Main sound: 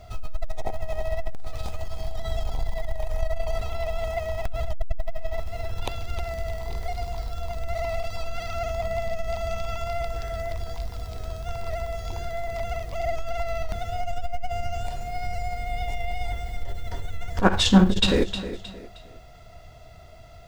mosquito